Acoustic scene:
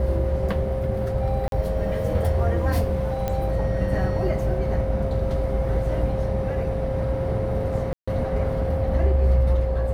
bus